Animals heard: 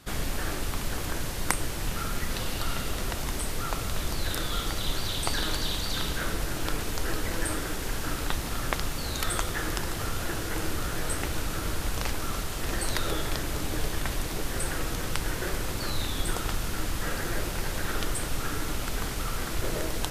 American Crow, Ovenbird, Red-winged Blackbird